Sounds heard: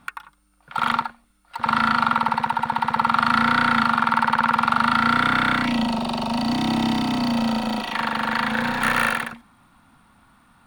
mechanisms